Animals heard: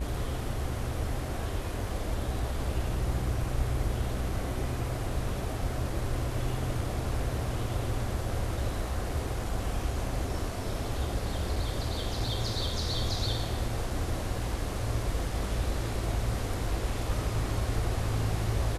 Ovenbird